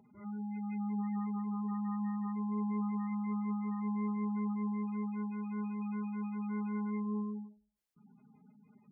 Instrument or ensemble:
cello